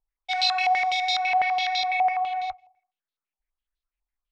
Live Dry Oddigy Guitar 11 OS
live, grit, bass, free, bitcrush, guitars, distorted